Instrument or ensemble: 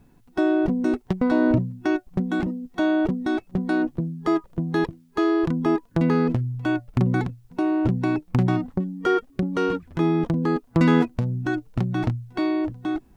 acoustic guitar